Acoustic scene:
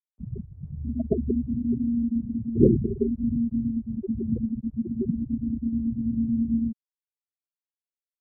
bus